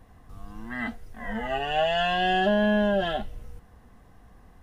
201009.deer.roar.02
Mono, single male Red Deer roar during rutting season at Donana National Park, S Spain. Mic was a Sennheiser ME62 attached to K6 system
male, donana, sex, nature, field-recording, voice, summer, red-deer